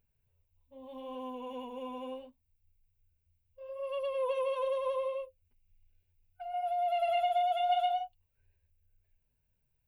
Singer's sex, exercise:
female, long tones